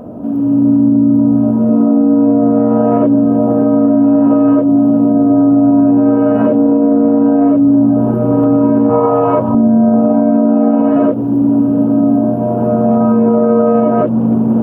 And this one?
Horror Atmosphere
Some good old fashioned horror ambience. Made using Mixcraft 9.
loop, Ambience, digital, Horror